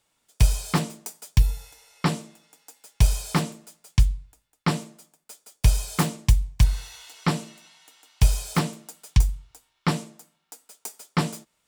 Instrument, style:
drum kit, hiphop